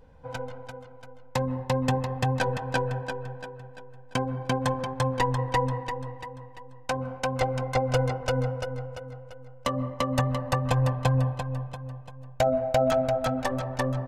Wood echo
A breezy wood sound that has been recorded through a MIDI keyboard in a sequence of chords.
Echo, chord, Breezy, Atmosphere, midi